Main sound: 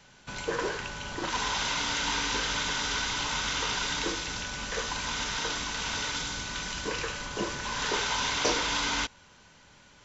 pump